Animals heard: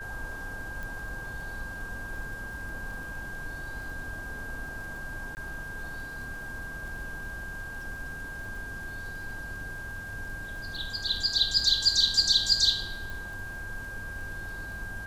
Hermit Thrush, Ovenbird